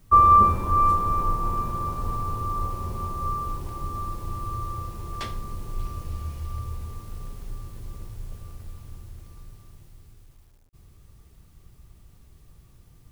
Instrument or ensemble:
grand piano